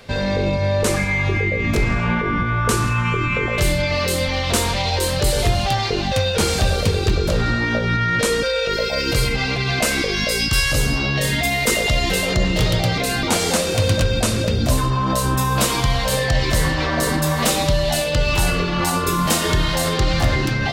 The Edge
A short loop cut from one of my original compositions. 130 BPM - G minor.
BPM, synth, power, drums, Music, ominous, bass, Loop, 130, dread